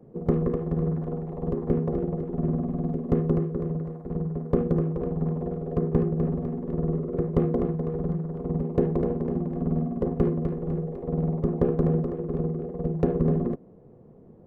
weird synthetic rolled drum